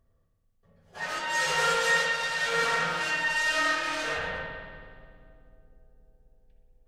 scratching metal 02
An empty, resonant metal box, treated by various objects.
dungeon, industry, horror-fx